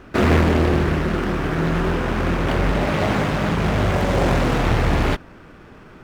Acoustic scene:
residential area